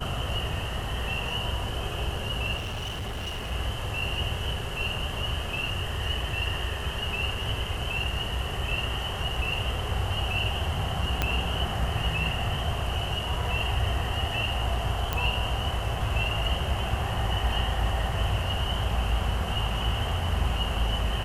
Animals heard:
Canada Goose